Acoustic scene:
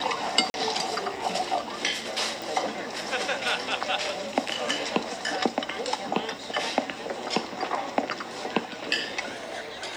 restaurant